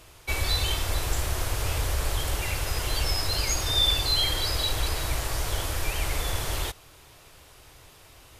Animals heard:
Black-headed Grosbeak, Hermit Thrush